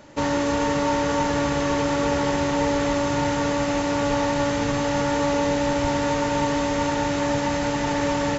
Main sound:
fan